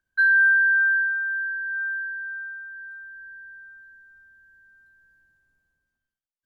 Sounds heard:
wind chime, chime, bell